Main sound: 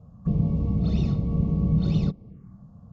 slide rail